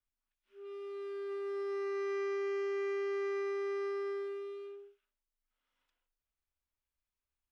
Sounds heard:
wind instrument and woodwind instrument, musical instrument, music